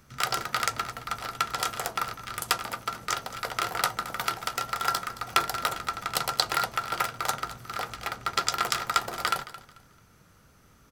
Rain Gutter Downspout
Water running down a gutter downspout hitting the bottom.
Recorded with a Zoom H2.
drops, rain